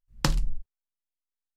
Tomar un objeto
taking an object sound
collect, object, take